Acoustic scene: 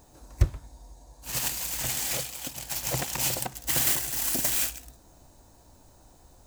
kitchen